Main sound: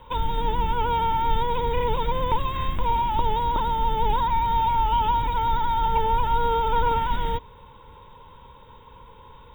mosquito